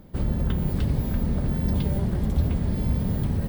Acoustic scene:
bus